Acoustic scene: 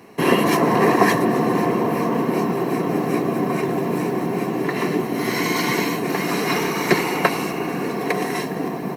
car